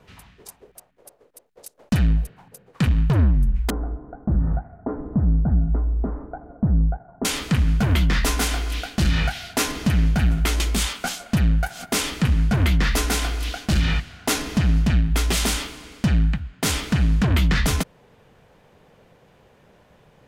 casper 102bpm
A beat with flutter and a 'beep' that somehow reminds me of a ghost.--This is Casper, the little celebration ghost that brightens your day when download hits 100 OK?Imagine what he'll do when we get to one K?
bass, break, beat, going, snare, phat